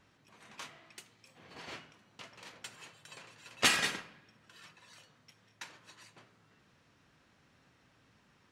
Dig in a pile of metal pieces
industry, field-recording, factory, machinery, metal-movement